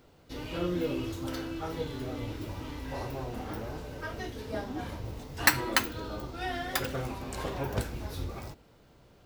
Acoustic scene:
restaurant